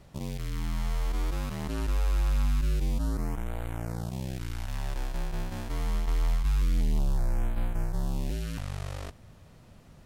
8 bars of square bass, flanged, good for a hip hop or d&b bassline.....